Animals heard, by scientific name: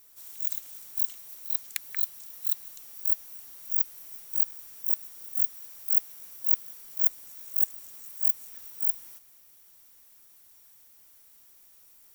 Metrioptera saussuriana